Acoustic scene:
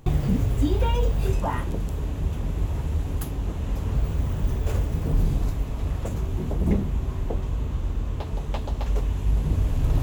bus